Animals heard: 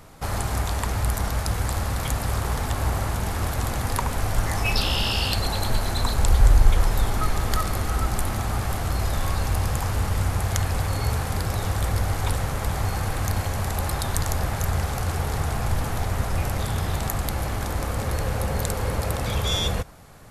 Blue Jay, Canada Goose, Common Grackle, Red-winged Blackbird